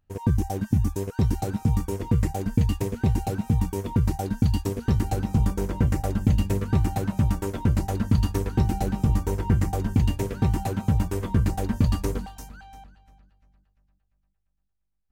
Robotic News Report
catchy, robotic, space, robot, warp, news